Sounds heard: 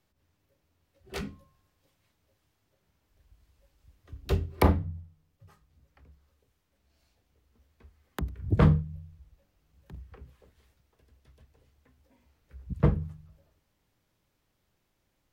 wardrobe drawer open close